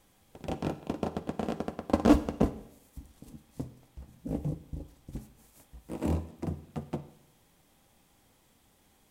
romper esplotar arrancar
arrancar, esplotar